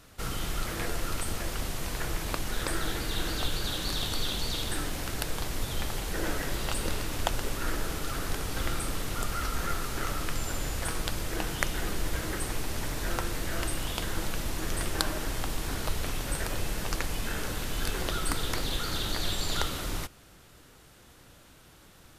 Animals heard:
American Crow, Blue-headed Vireo, Ovenbird, Red-breasted Nuthatch, Red-winged Blackbird